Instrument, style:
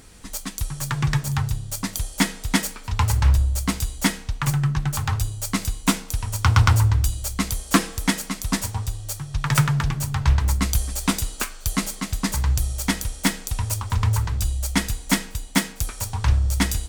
drum kit, latin